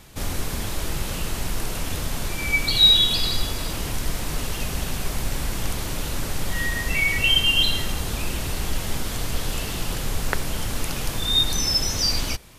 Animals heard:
Hermit Thrush